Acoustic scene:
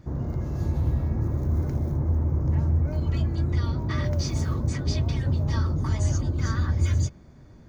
car